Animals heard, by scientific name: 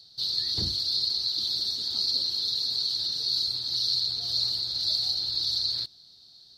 Cyclochila australasiae